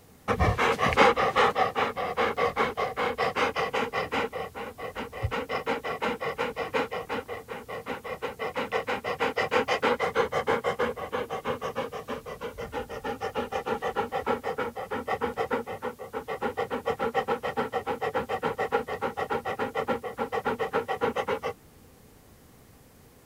Golden retriever Lab, Studio recording